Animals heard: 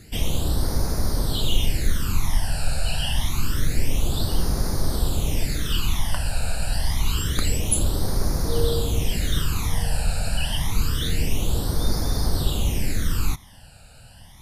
Golden-crowned Kinglet, Mourning Dove, Red-eyed Vireo